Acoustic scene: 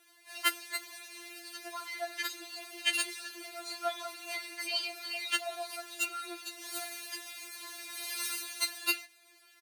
restaurant